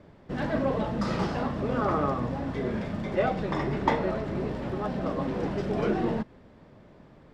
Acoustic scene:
restaurant